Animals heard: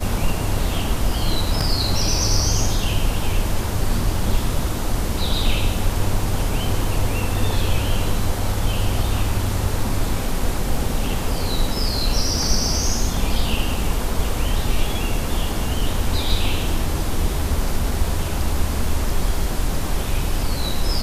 Black-throated Blue Warbler, Blue-headed Vireo, Red-eyed Vireo, Rose-breasted Grosbeak, Scarlet Tanager